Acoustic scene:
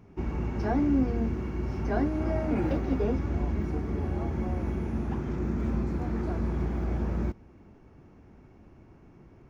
subway